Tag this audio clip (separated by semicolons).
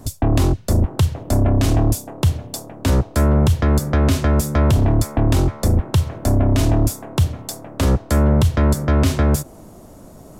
Ableton-Bass; Bass-Loop; Beat; Fender-PBass; Funk-Bass; Groove; Jazz-Bass; Logic-Loop; Loop-Bass; Synth-Bass